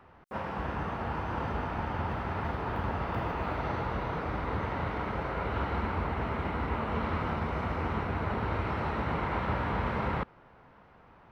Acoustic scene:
street